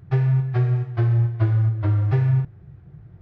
Pan Pipes 105
105bpm, pan-pipes, sample